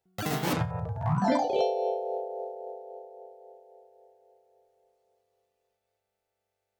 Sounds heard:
keyboard (musical), musical instrument, music